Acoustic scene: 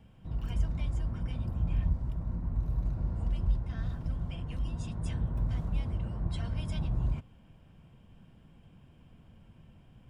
car